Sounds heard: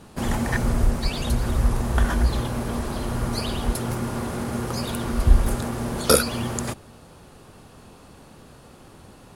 burping and eructation